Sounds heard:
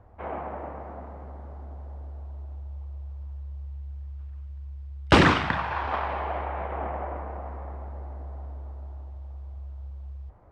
gunshot and gunfire, explosion